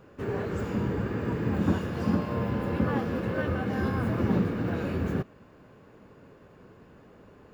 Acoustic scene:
subway